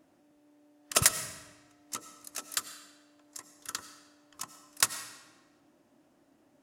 The coin-tray from an old coin-operated washing machine being pressed in. Series of instances.
slot-loaded, dryer, washing-machine, tray